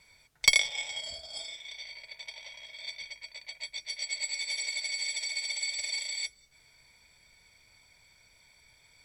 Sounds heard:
coin (dropping), domestic sounds and home sounds